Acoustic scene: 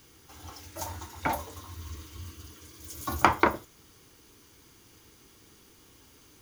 kitchen